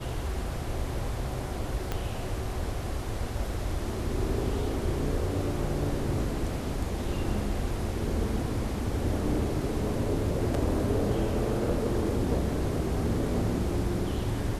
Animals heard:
Red-eyed Vireo